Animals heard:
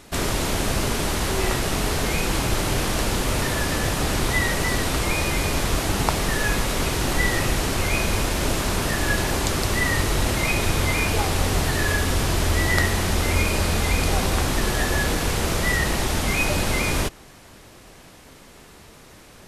Yellow-backed Oriole